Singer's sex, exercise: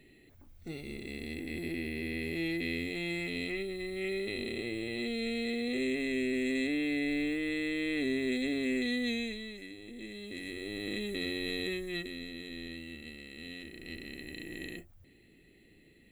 male, scales